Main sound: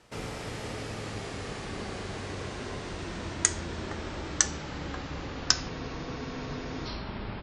valve